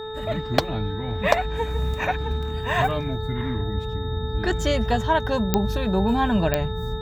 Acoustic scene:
car